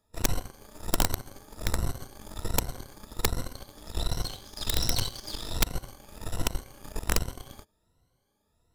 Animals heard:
Ovenbird, Red-eyed Vireo, Scarlet Tanager